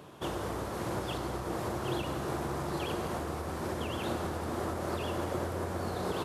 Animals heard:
Red-eyed Vireo